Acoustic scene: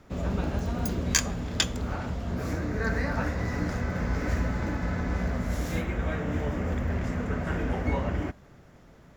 restaurant